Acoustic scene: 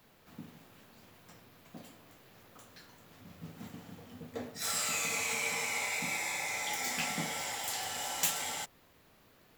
restroom